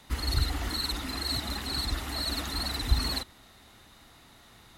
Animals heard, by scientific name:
Gryllus campestris